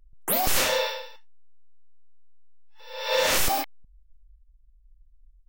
Sudden Teleportation
shot, sci-fi, teleportation, laser, disappear, effect, spaceship, scifi, space, digital, alien, teleport, signal